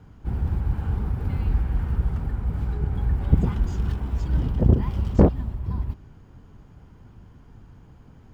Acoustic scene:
car